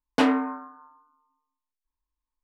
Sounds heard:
snare drum, drum, percussion, musical instrument, music